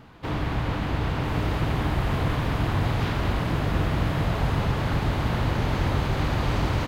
This is a recording of a ship as it lies secured to the pier in the port of Antwerp at night. All lit up quietly humming and pulling the ropes. Notice a resonant tone at 300Hz that continuously fades in and out. Recorded with a Pearl MSH 10 mid-side stereo microphone to a Sound Devices 702.
machine, industrial, ship, outdoor, ambient, noise, harbor, machinery, drone, field-recording